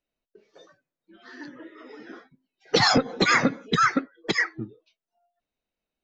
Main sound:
cough